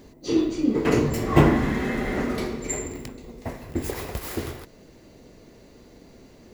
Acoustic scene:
elevator